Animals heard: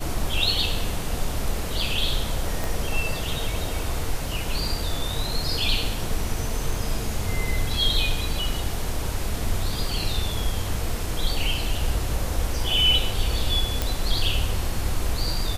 Black-throated Green Warbler, Eastern Wood pewee, Hermit Thrush, Red-eyed Vireo